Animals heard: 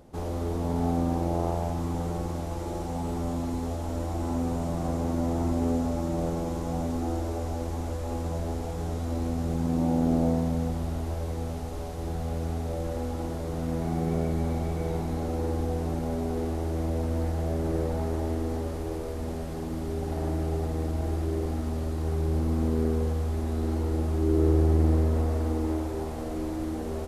Pileated Woodpecker